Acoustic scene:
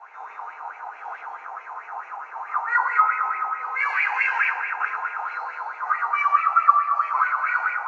park